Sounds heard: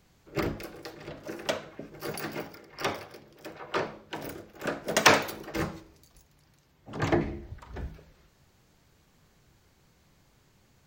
door open close, keychain